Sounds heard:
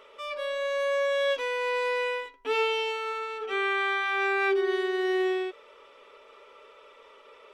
bowed string instrument, musical instrument, music